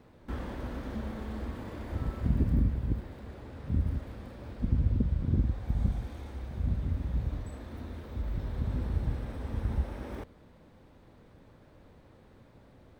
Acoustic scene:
street